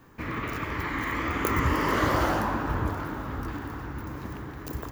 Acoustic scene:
street